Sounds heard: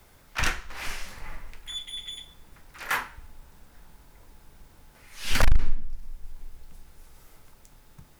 slam, alarm, door, domestic sounds and home sounds